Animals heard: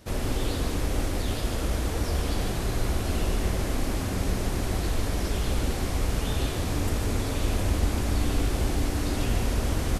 Red-eyed Vireo